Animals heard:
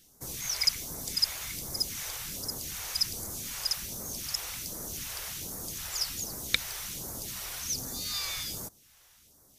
Hadada Ibis